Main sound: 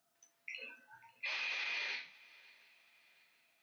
sniff